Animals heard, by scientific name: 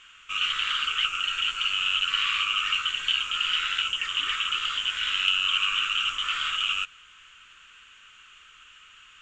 Dendropsophus nahdereri, Leptodactylus latrans, Scinax perereca